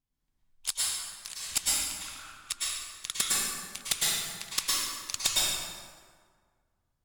9mm Pistol Quick Load
9mm Taurus Pistol Various Quick Loaded